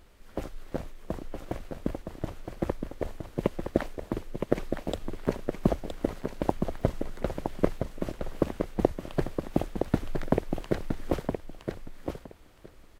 Footsteps Mountain Boots Rock Run Sequence Mono
Footsteps Run on Rock - Mountain Boots.
Gear : Rode NTG4+